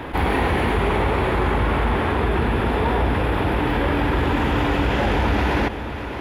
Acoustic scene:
street